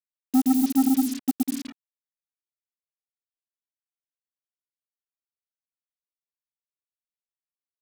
LAYERS 001 - Alien Artillery - B3
LAYERS 001 - Alien Artillery is an extensive multisample package containing 73 samples covering C0 till C6. The key name is included in the sample name. The sound of Alien Artillery is like an organic alien outer space soundscape. It was created using Kontakt 3 within Cubase.
artificial, space, drone, soundscape, pad, multisample